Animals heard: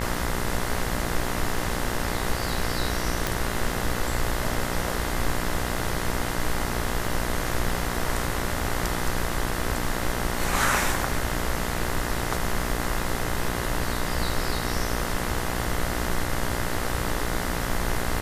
Black-throated Blue Warbler